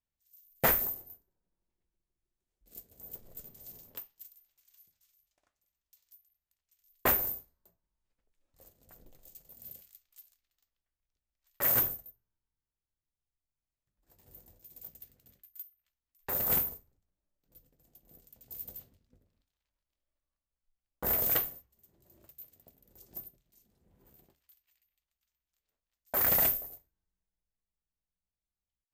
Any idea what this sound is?
Quick Chain Drops
A series of loud, fast chain drops on a linoleum floor. Most of the brightness is around 14k if you want to EQ it out. Recorded with two Kam i2's into a Zoom H4N.
chains, ow, quick, drop, bright, fast